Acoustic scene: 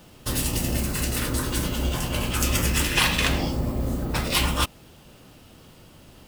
restroom